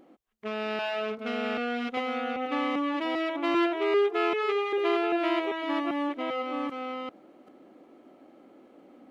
Sax Tenor - A minor - scale-bad-rithm-staccato-minor-harmonic
Part of the Good-sounds dataset of monophonic instrumental sounds.
instrument::sax_tenor
note::A
good-sounds-id::6231
mode::harmonic minor
Intentionally played as an example of scale-bad-rithm-staccato-minor-harmonic